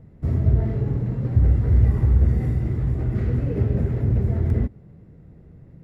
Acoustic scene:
crowded indoor